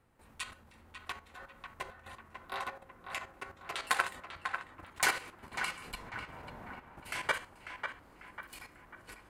metalworking.scissors
Construction worker cuts metall using scissors.
Recorded 2012-09-30.
builder, clang, clash, construction, cut, elector, metal, metalworking, noise, repair, rumble, scissors